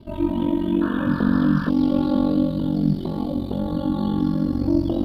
Light Pad 2
2/15 in the light pads collection. This pad features a deep, resonant frequency behind a slow trance-esque melody and a recording of birds.
bass, heavenly, light-pad, nature, pad, resonant